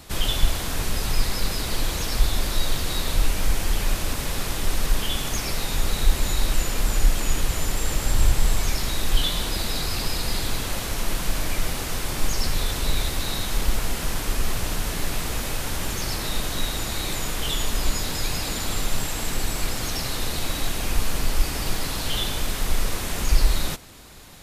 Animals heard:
Golden-crowned Kinglet, Mountain Chickadee, Western Tanager, Yellow-rumped Warbler